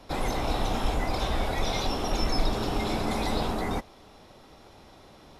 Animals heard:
Red-winged Blackbird, unidentified bird